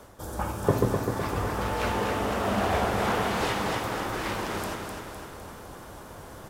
Preparing water for tea
Recording of ne filling a steel bowl in the kitchen.
Recorded using Rode fly mic connected to Samsung s9e.
filling, stove, sink, Tap, water, steel, Kitchen, bowl, running